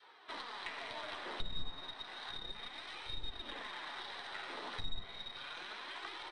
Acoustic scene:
subway station